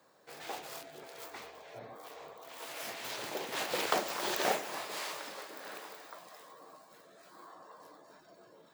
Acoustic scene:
elevator